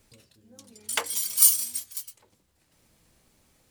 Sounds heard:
cutlery and silverware, domestic sounds and home sounds